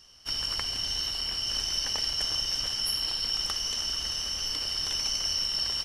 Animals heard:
White-eared Ground-Sparrow